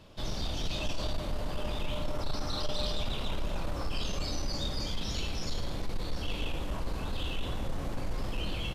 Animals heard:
Indigo Bunting, Mourning Warbler, Ovenbird, Red-eyed Vireo